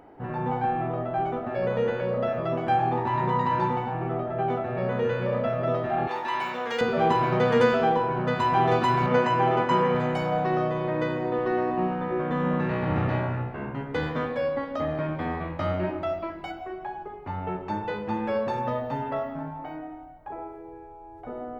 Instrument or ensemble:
solo piano